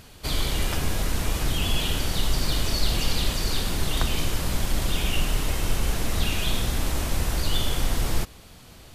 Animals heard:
Ovenbird, Red-eyed Vireo